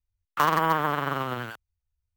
FrankenFurby Purring
Samples from a FreakenFurby, a circuit-bent Furby toy by Dave Barnes.
freakenfurby, electronic, furby